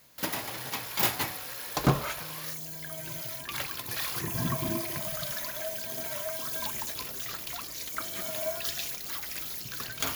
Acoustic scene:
kitchen